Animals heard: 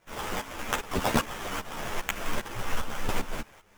Eurasian Skylark